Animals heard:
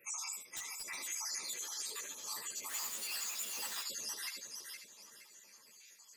White-necked Thrush